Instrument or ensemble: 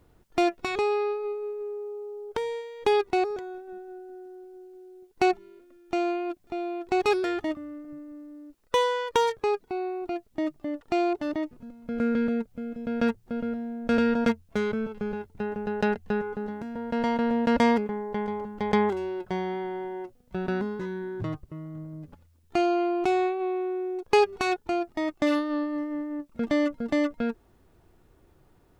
acoustic guitar